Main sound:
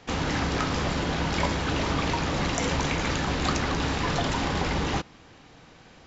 pump